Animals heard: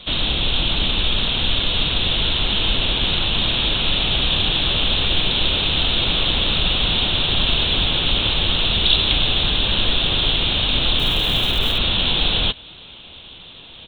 Acadian Flycatcher, Black-throated Green Warbler